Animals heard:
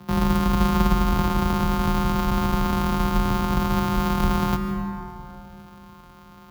Dusky Flycatcher, Green-tailed Towhee, Mountain Chickadee, Mountain Quail